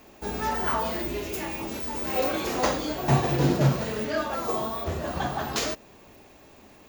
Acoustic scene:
cafe